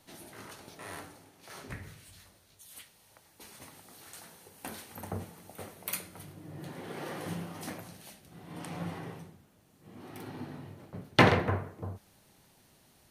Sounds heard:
door open close, footsteps, wardrobe drawer open close